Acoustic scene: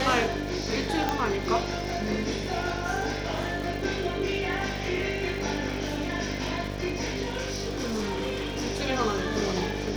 restaurant